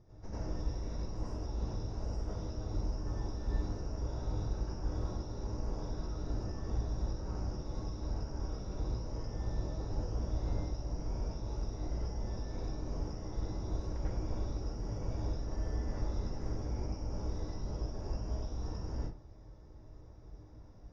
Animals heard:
Gray Antbird, Hauxwell's Thrush, Little Tinamou, Purple-throated Fruitcrow, Thrush-like Wren